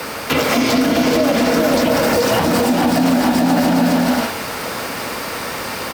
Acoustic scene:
restroom